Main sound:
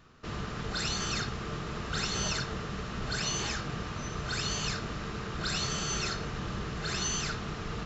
slide rail